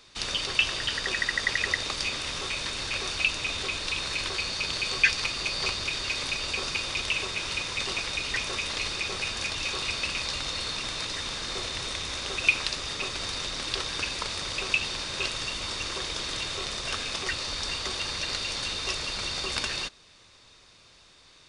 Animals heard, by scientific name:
Boana bischoffi, Boana faber, Sphaenorhynchus surdus